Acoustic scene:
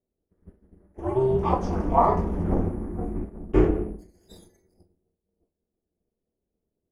elevator